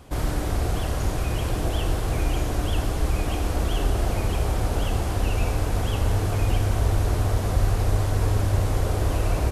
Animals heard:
American Robin